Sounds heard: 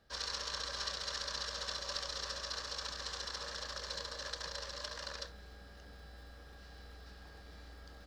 camera, mechanisms